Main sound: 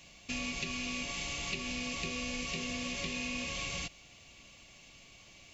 slide rail